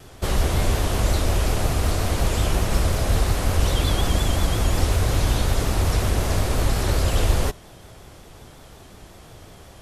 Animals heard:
Song Sparrow